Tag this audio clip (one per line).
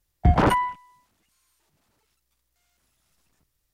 Casio
Table
Hooter
Bent
Circuit